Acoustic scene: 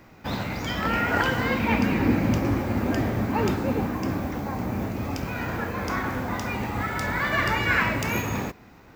park